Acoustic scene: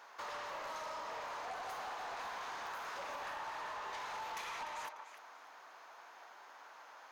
subway station